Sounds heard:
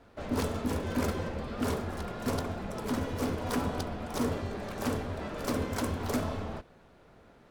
crowd, human group actions